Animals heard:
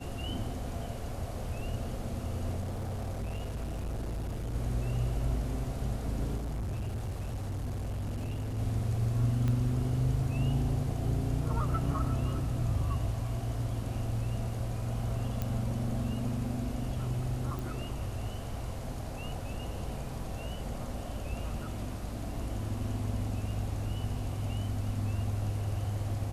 Canada Goose